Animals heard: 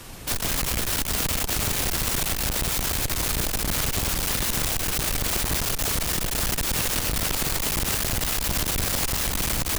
Black-throated Green Warbler